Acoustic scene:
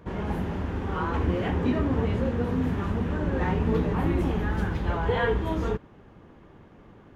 restaurant